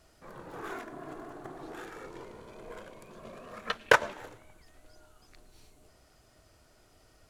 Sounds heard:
skateboard, vehicle